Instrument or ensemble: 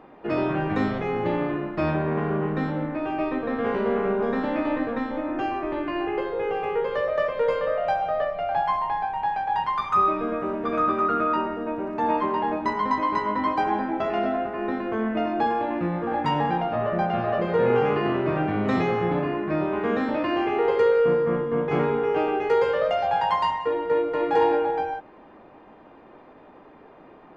solo piano